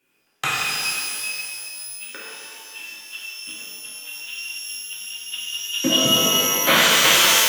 Ticking Time bomb
A sound that is a BIT like a bomb. made with an alarm clock and lego
army, field-recording, robotic